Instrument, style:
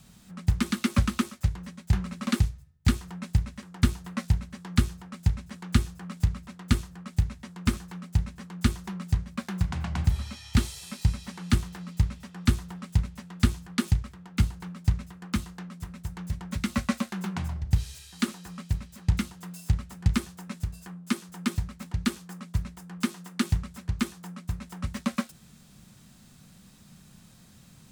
drum kit, rock